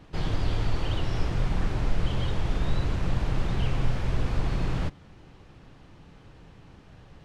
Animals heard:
Black-throated Green Warbler, Eastern Wood pewee, Ovenbird, Red-eyed Vireo